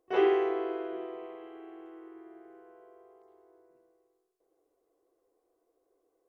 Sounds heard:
piano, keyboard (musical), musical instrument, music